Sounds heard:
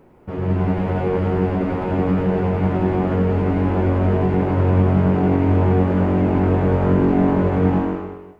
musical instrument, music